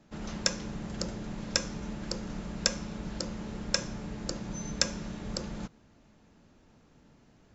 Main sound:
valve